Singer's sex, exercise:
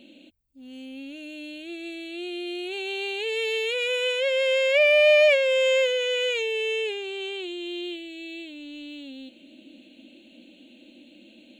female, scales